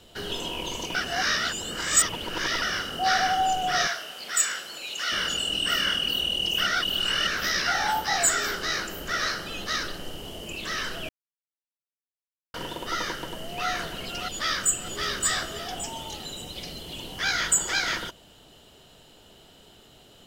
Eerie forest background assembled from various other sounds. Some stereo sounds, some mono. Tweeting birds, crows, hooting owls, crickets, creaking trees.
Uses the following samples:
20071104.forest.04.binaural - dobroide
Crows_01 - Q.K.
creeeeek-GAIN_01 - XxBirdoxX
20060706.night.forest02 - dobroide
20060706.night.cricket - dobroide
Owls - Benboncan
Tawny Owls - Benboncan
ambience, atmosphere, birds, creak, crickets, crows, eerie, forest, hoot, insects, nature, owl, remix, spooky, tree, wood